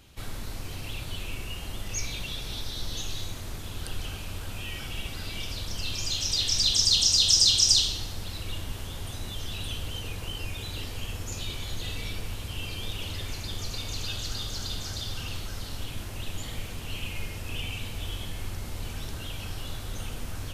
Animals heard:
American Crow, American Robin, Black-capped Chickadee, Ovenbird, Red-eyed Vireo, Veery, Wood Thrush